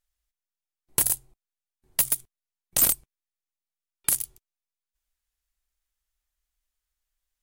Dropping coins on other coins.
Enjoy!
cash, change, coin, coins, currency, diamond, dime, drop, dropped, dropping, euro, fall, gold, metal, money, nickel, pay, payment, penny, quarter, roll, trade